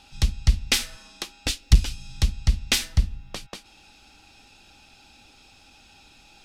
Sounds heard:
drum, drum kit, percussion, musical instrument, music